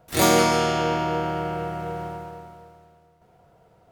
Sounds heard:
acoustic guitar, strum, guitar, plucked string instrument, musical instrument, music